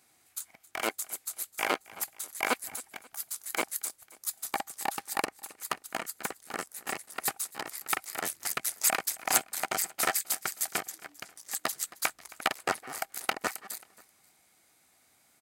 Sonic Postcard AMSP Nataly Eric
AusiasMarch, Barcelona, CityRings, SonicPostcard, Spain